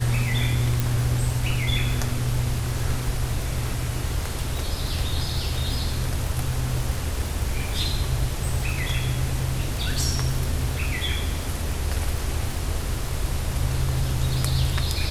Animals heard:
Common Yellowthroat, Gray Catbird